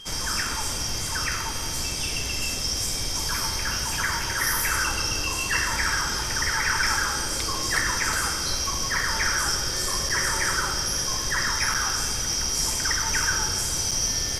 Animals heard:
Cinereous Tinamou, Thrush-like Wren